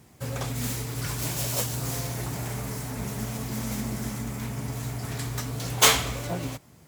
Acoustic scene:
cafe